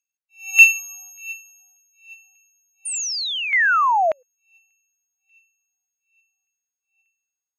A fairly simple faded note.